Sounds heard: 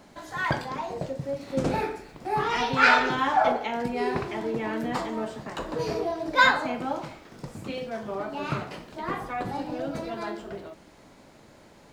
chatter, human group actions